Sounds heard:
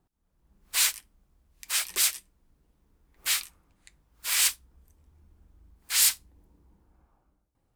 liquid